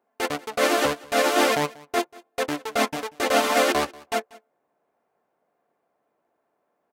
D Minor Solo Synth Funk Loop 110bpm
Funky solo saw synth loop to beef up your groovy track! I've made one in every minor key, all at 110bpm for maximum percussive funk!
synth, funk, loop